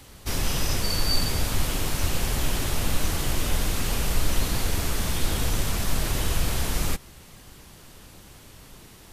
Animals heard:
Black-throated Green Warbler